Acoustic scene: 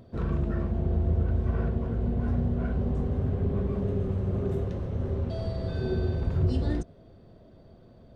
bus